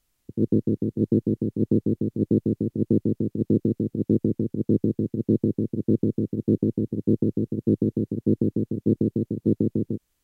Kind of an alien like alarm.
It was created with my Pulsar Synthesis Synthesizer i build in Pure Data.
Does have a much better effect with some 0.1 s Echo.